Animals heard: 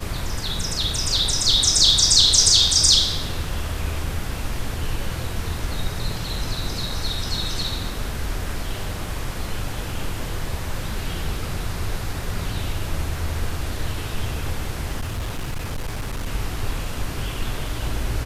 Ovenbird, Red-eyed Vireo